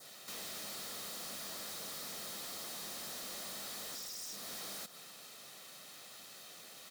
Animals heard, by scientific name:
Chorthippus brunneus